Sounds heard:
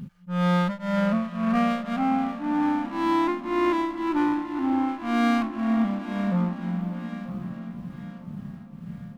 wind instrument and woodwind instrument, musical instrument, music